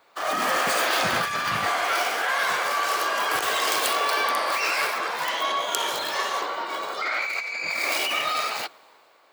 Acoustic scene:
residential area